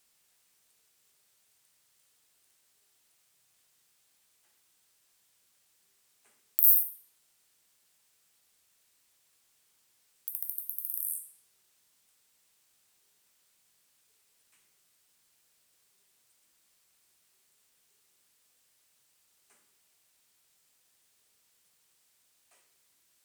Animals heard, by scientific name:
Isophya modesta